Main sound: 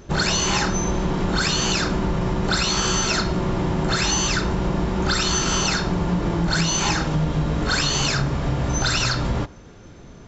slide rail